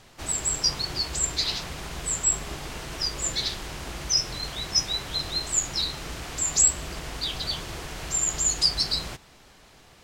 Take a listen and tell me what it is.
A young great tit (parus major) practising a song. It found shelter for the rain on my balcony where I placed an Edirol cs-15 mic plugged into an Edirol R09 to record the thunderclaps in the thunderstorm that passed my house at the same time.
birdsong, rain, nature, field-recording, bird